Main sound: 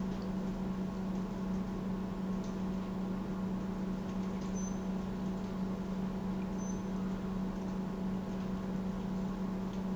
pump